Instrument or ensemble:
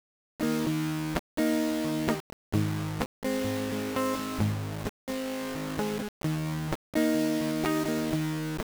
acoustic guitar